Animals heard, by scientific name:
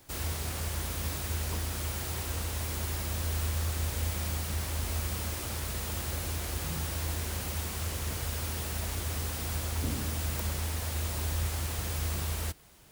Pseudochorthippus montanus